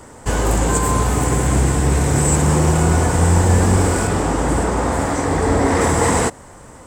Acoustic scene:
street